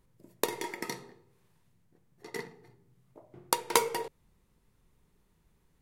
can-falling01
A can falling.
falling, bounce, bouncing, fall, can